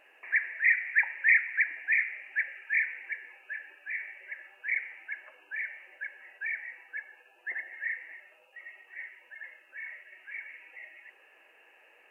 bee-eater.single
Single bee-eater singing. Background of cycadas filtered out /abejaruco solitario, tras filtrar el fondo de chicharras